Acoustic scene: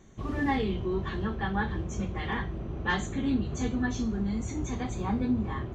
bus